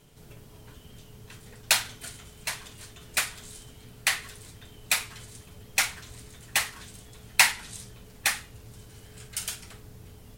Shooting two cans with the bb gun.
aluminum, bb, can, gun, impact, percussion, plink, tin